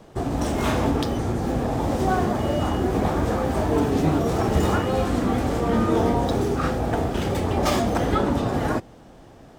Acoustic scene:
crowded indoor